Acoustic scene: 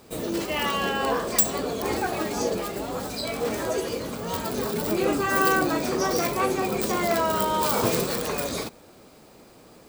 crowded indoor